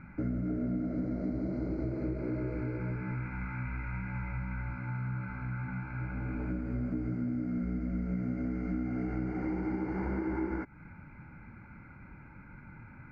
cw monk1
I made this from 10-12 different voices, stretch and reverb it. Just listen.
monk, synthesized, throat